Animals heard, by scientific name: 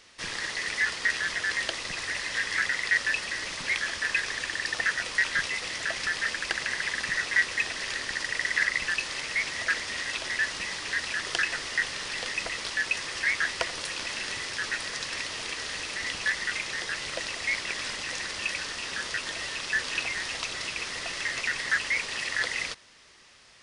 Boana bischoffi, Sphaenorhynchus surdus